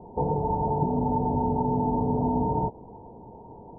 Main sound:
slide rail